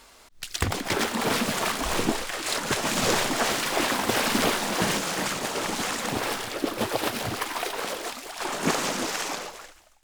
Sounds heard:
waves and surf, splash and splatter, liquid, ocean, water